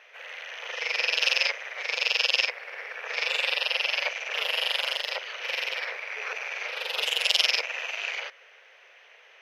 Frogs croaking. Recorded at a pond in the "Gildehauser Venn", Germany.
Recorder: Zoom H4n
Mics used: 2x RØDE NT1-A (matched pair) in ORTF position.
ambiance, ambient, croak, croaking, field, field-recording, frogs, nature, pond, recording, stereo